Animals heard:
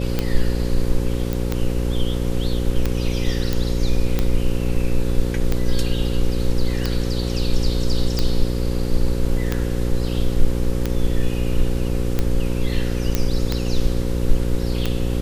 Chestnut-sided Warbler, Ovenbird, Pine Warbler, Red-eyed Vireo, Rose-breasted Grosbeak, Scarlet Tanager, Veery, Wood Thrush